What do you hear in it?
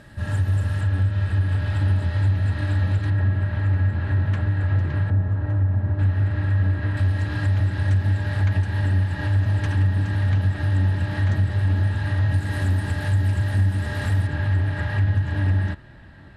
pump steady
field-recording in stereo of a medium waterpump working at a rather small pace